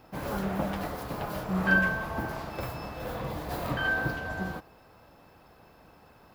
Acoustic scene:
elevator